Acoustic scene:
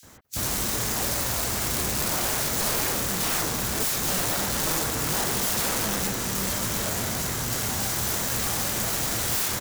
restaurant